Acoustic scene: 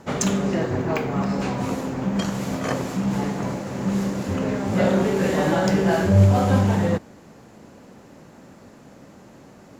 restaurant